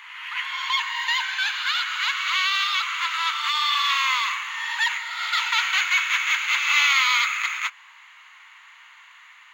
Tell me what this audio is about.
Cackling witch toy recorded with B1 microphone.
cackle, female, toy